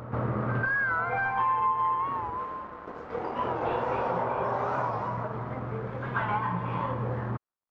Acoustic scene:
elevator